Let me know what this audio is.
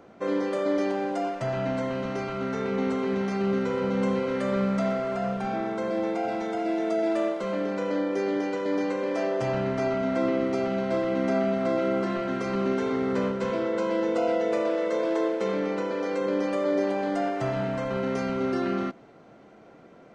freestyle piano
Just me playing piano. If you want to hear more of my music, go here: Symphonic Chronicles
piano, pretty, freestyle